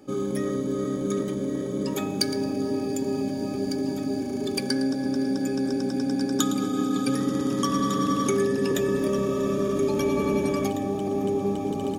Gated Kalimbas
Formatted for use in the Make Noise Morphagene. These sounds are Kalimbas, given to the morphagene, recorded, rearranged by the morphagene, and now prepared back into the morphagene. I was super interested in making reels that were actually in fact created in the morphagene. I found these to be the most fun!
rearranged, iterative, kalimba, morphagene, mgreel